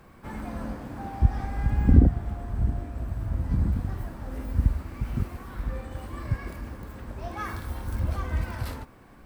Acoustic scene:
park